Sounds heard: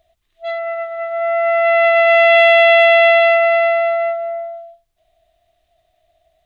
wind instrument and woodwind instrument, musical instrument, music